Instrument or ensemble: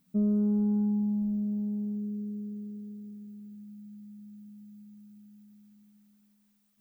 folk harp